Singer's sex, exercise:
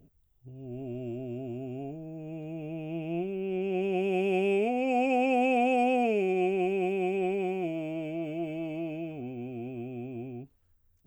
male, arpeggios